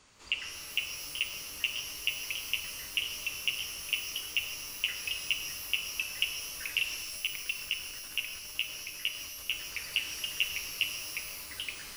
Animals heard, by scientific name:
Boana bischoffi, Sphaenorhynchus surdus